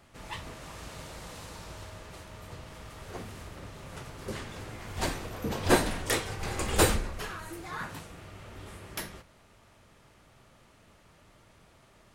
inside a tram in Zurich, Switzerland.
ambience, inside, public, rail, train, tram, transport, transportation